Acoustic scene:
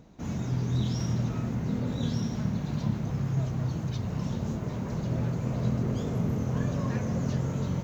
park